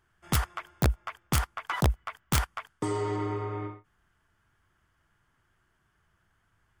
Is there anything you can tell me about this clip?
Loop Fighting Evil Mummies 04
A music loop to be used in fast paced games with tons of action for creating an adrenaline rush and somewhat adaptive musical experience.
battle, game, gamedev, gamedeveloping, games, gaming, indiedev, indiegamedev, loop, music, music-loop, victory, videogame, Video-Game, videogames, war